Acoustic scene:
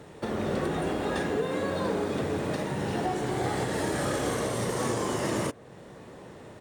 street